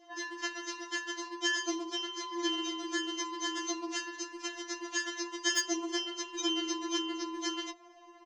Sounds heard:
acoustic guitar, guitar, plucked string instrument, musical instrument, music